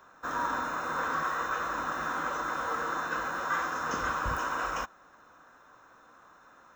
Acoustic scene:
park